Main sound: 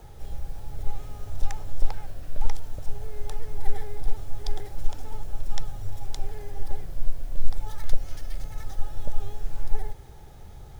mosquito